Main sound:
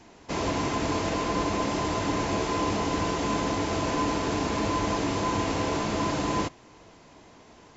fan